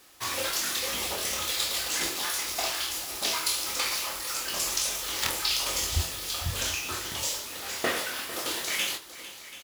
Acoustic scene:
restroom